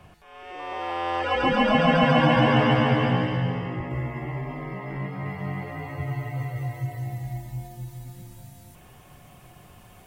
Space Whirr
A very weird sound I stretched and manipulated of my computer mic giving off some kind of feedback. I thought it might be cool as a spaceship or sci-fi sound effect.
computer, effect, error, fantasy, glitch, laser, mic, sci-fi, scifi, space, Spaceship, weird